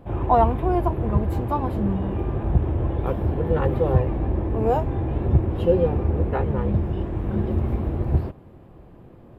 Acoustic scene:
car